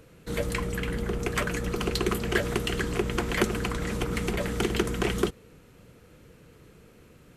Soundscape-udkast2 Klaver
A soundscape of a quiet room with the coffeemaker going, a train passing, some practising piano next door and someone putting on an opera record at the end
piano, soundscape, passing, clock, time, train